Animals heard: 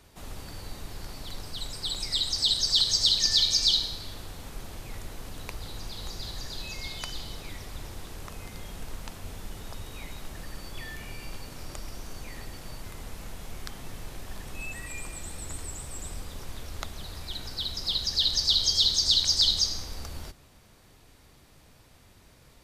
Black-and-white Warbler, Black-throated Blue Warbler, Ovenbird, Veery, White-throated Sparrow, Wood Thrush